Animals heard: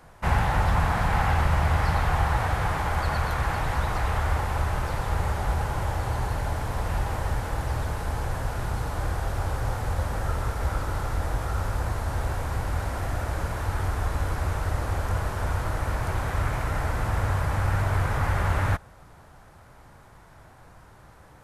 American Goldfinch